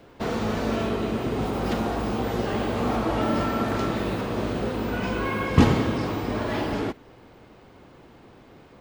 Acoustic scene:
cafe